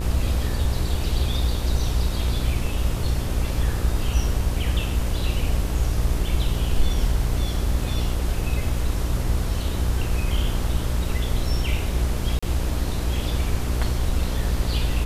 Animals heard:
Blue Jay, Ovenbird, Red-eyed Vireo